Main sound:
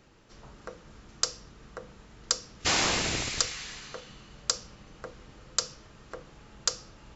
valve